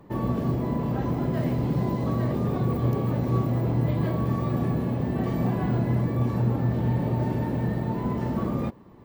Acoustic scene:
crowded indoor